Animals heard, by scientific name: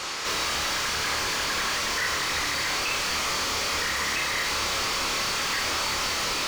Boana bischoffi, Sphaenorhynchus surdus